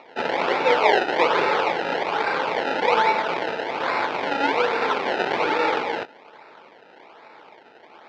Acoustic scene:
cafe